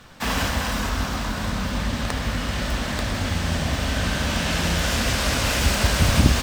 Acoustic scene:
street